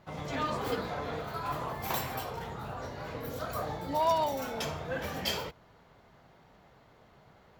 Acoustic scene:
restaurant